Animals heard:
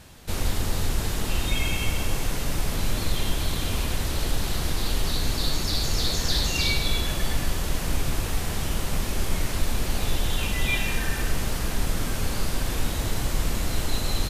Black-throated Blue Warbler, Eastern Wood pewee, Ovenbird, Veery, Wood Thrush